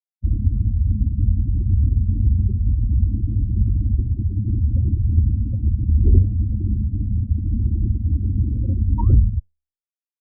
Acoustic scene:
car